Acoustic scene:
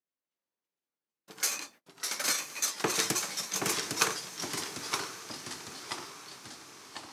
kitchen